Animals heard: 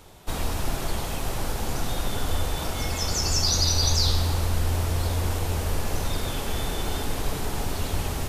Black-capped Chickadee, Chestnut-sided Warbler, Eastern Wood pewee, Hermit Thrush, Red-breasted Nuthatch